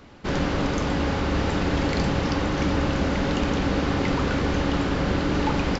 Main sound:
pump